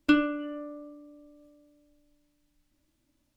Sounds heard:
plucked string instrument, musical instrument, music